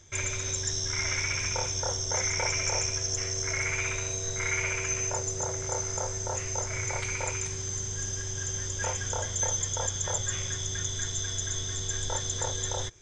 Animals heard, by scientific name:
Boana albopunctata, Boana lundii, Dendropsophus cruzi